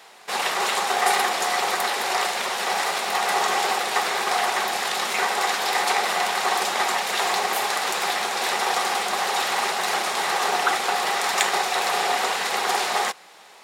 AMB M City Rain Spout
This is the sound of rain splattering in the spout outside my apartment building.
Recorded with: AT 4073a, Sound Devices 702t
metal, drips, rain, water, splatter, spout